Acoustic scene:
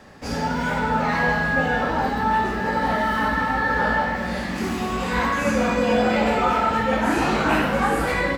crowded indoor